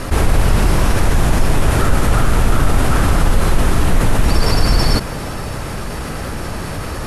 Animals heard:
American Crow, Dark-eyed Junco